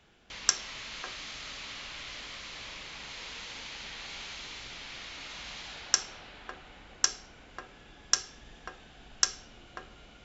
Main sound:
valve